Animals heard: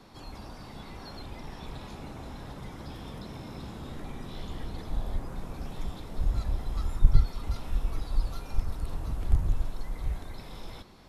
Canada Goose, Red-winged Blackbird, unidentified bird